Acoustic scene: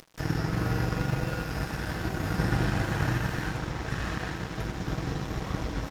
residential area